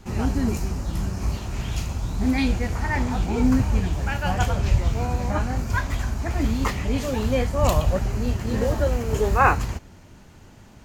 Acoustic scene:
park